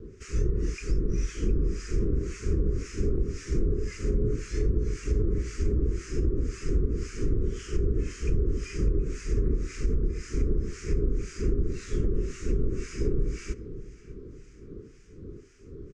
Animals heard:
Tropical Kingbird, unidentified bird